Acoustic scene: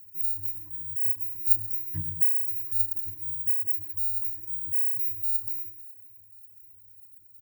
bus